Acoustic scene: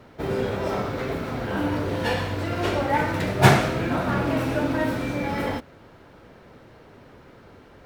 crowded indoor